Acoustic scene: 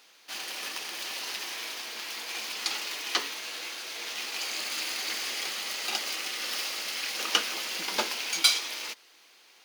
kitchen